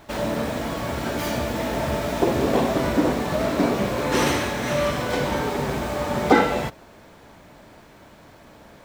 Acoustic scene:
restaurant